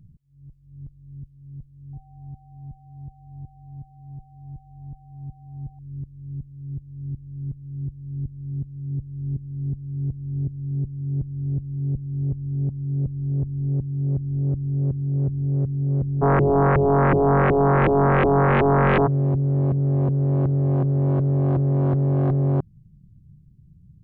Making weird sounds on a modular synthesizer.
analog, glitch, modular, noise, synth, synth-library, synthesizer, weird